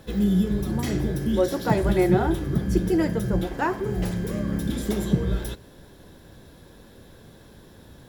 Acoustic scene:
restaurant